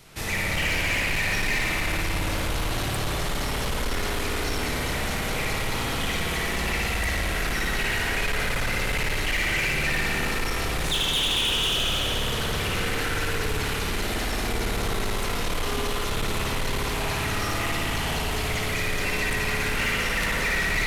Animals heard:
Yellow-whiskered Greenbul